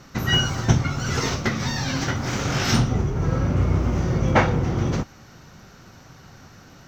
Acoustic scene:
bus